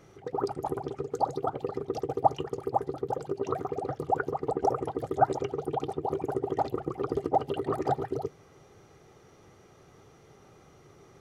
I used:
-Rode M2
-Plastic bucket
-Stainless steel straw
-Focusrite Solo
bubble, burbuja, field-recording, water